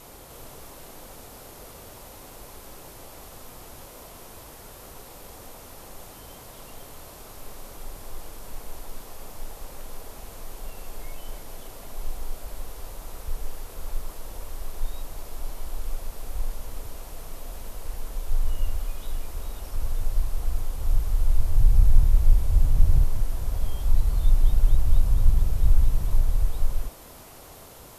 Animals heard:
American Pipit, Hermit Thrush